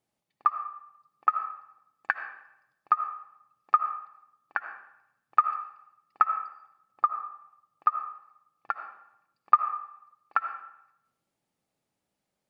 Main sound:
drip